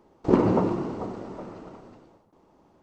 Cut of a firework